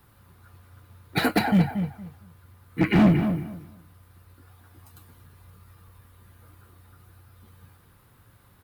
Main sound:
throat clearing